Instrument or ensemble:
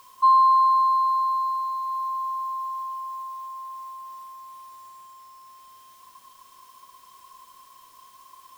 glockenspiel